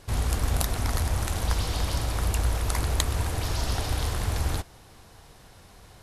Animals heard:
Wood Thrush